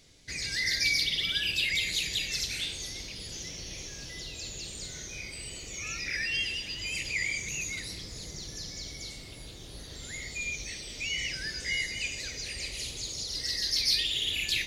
Early sunday morning bird concert in a natural forest north of Cologne, Germany, shortly before sunrise. At the end of the recording a chaffinch (fringilla coelebs) singing close to the mic. Vivanco EM35 with preamp into Marantz PMD 671.